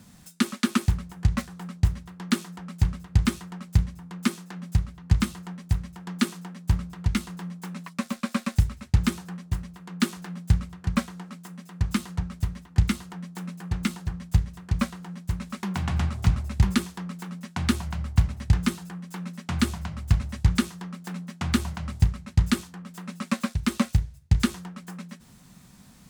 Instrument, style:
drum kit, rock